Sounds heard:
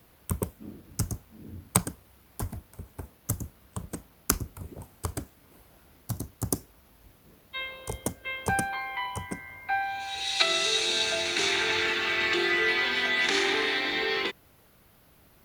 keyboard typing, phone ringing